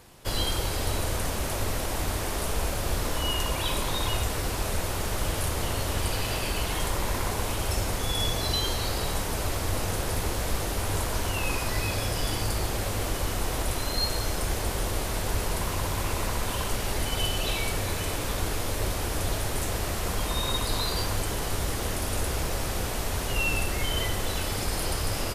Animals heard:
American Robin, Hermit Thrush, Hermit Warbler, Orange-crowned Warbler